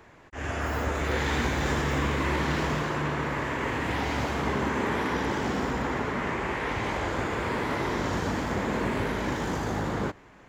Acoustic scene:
street